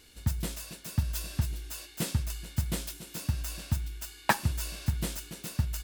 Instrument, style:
drum kit, afrocuban